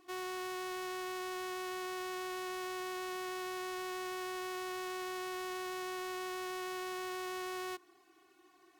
Transistor Organ Violin - F#4
Sample of an old combo organ set to its "Violin" setting.
Recorded with a DI-Box and a RME Babyface using Cubase.
Have fun!
vibrato, transistor-organ, analogue, vintage, combo-organ, strings, electronic-organ, 70s, sample, analog, electric-organ, string-emulation, raw